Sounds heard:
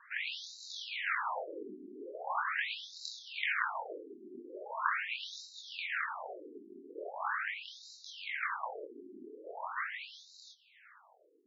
applause, cheering, human group actions